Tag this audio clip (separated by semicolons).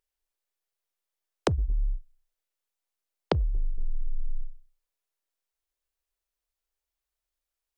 kick; C5; bass